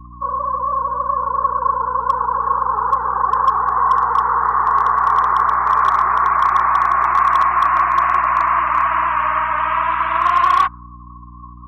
syn whoosh abrupt end 03
A buildup Whoosh!